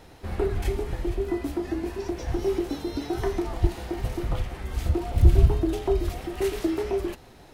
Playa del Carmen band warming up
A local music / dance troupe warming up for the daily public show in the evening. It's a little bit windy. But some interesting percussion textures.
Beach, drums, percussive